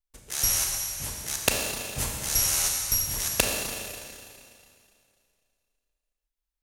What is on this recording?
HouseHold 125bpm01 LoopCache AbstractPercussion
Abstract Percussion Loop made from field recorded found sounds
Abstract, Percussion